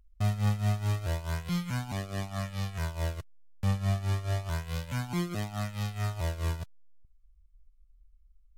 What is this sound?
oscilation2step
dubstep synth that oscillates every second beat at 140bpm. to be used with (if desired) with bass wobble from this pack.
140, 2step, 320, dubstep, oscillation, synth, wobble